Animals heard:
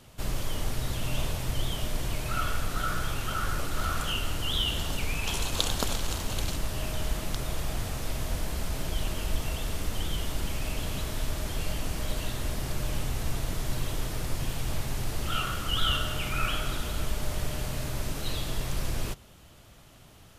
American Crow, Red-eyed Vireo, Scarlet Tanager